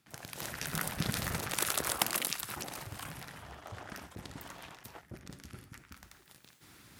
You may want to speed it up some depending on how fast this rocks are crumbling!
dirt, crumbling, rocks, falling, stone, stones, rubble, pebbles, avalanche, boulders